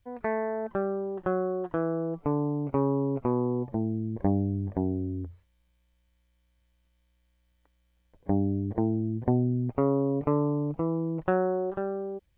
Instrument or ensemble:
electric guitar